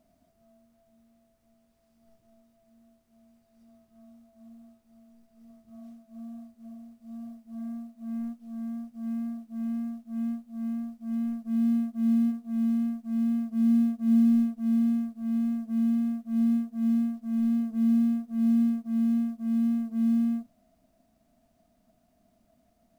singing-bowl-leather02
Another recording of the same singing bowl played with the leather part of the mallet. While it gives a rather special bass sound, the leather part is supposed to be the handle of the mallet, so I'm not sure it's meant to be played this way, at least in a traditional sense.
thalamus-lab, harmonic, singing-bowl, tibetan-bowl, bowl